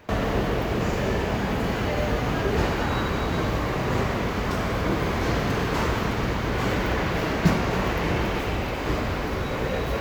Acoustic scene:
subway station